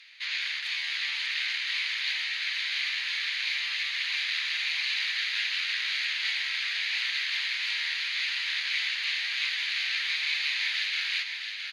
Metal Guitar 10 phrase J 2
metal guitar phrase
guitar, metal